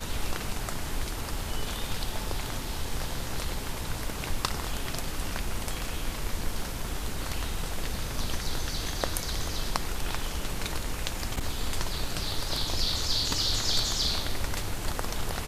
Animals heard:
Ovenbird, Red-eyed Vireo, Wood Thrush